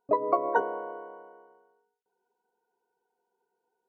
Task successful sfx
An happy chord, to indicate a dialog box or any positive event.
good, soundeffect, positive, happy, sfx, success, game, videogame, sounddesign, minimalistic